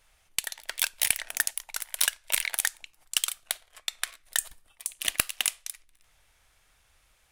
Miked at 3-4" distance.
Crumpling and twisting a metal pop can.